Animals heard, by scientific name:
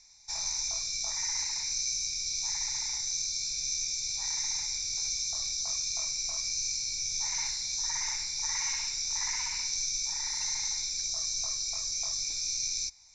Boana albopunctata, Boana lundii